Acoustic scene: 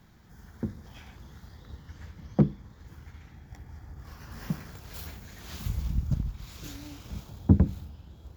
park